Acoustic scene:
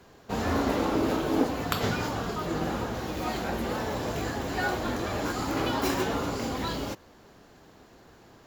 restaurant